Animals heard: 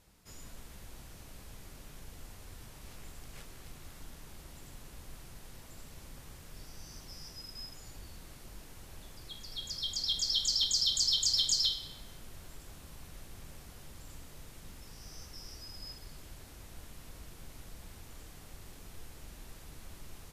Black-throated Green Warbler, Ovenbird